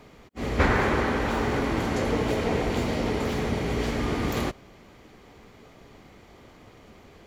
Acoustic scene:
subway station